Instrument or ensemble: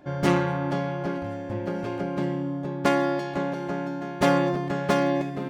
acoustic guitar